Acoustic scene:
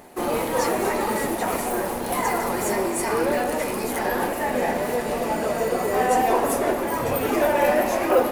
subway station